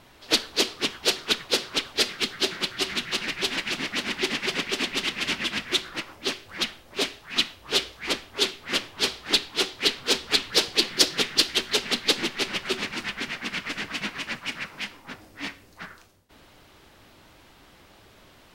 Whoosh Swish Helicopter 01
whoosh, swish